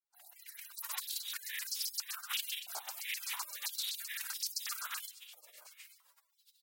Percussive rhythm elements created with image synth and graphic patterns.
element, image, loop, percussion, soundscape, synth